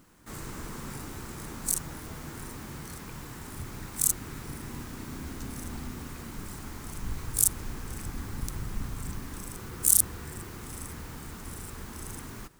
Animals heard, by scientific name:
Euchorthippus declivus